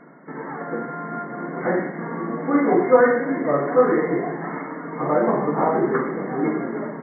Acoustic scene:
restaurant